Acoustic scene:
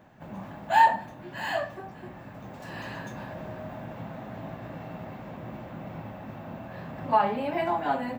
elevator